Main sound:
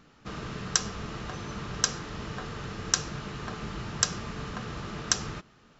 valve